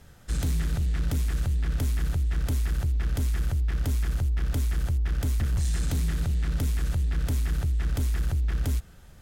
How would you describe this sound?
Made in LMMS. Has a speedstep vibe to it and it's loopable. Have fun with it. :p